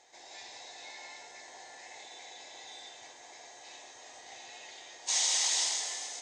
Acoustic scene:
subway